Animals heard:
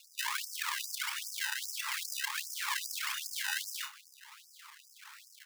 Hermit Thrush